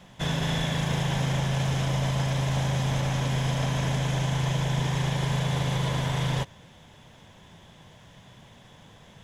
motorcycle dirt bike motocross onboard riding medium speed stereo